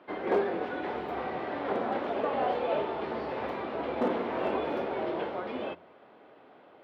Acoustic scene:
crowded indoor